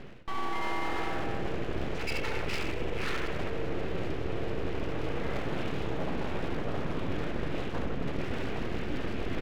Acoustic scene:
subway